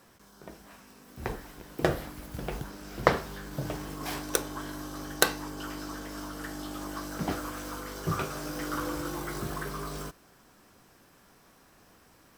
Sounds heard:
coffee machine, footsteps, light switch